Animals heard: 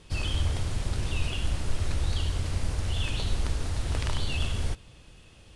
Red-eyed Vireo